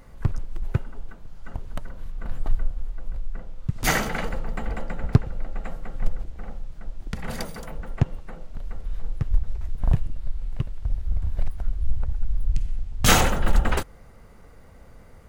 basket ball on the tartan and the sound board, open space